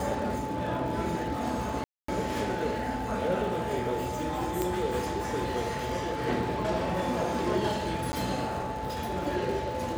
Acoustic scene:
restaurant